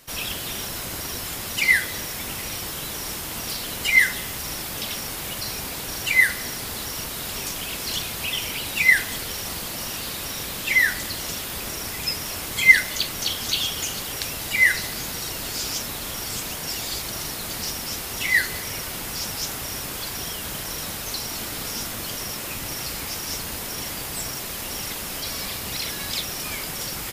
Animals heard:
African Black-headed Oriole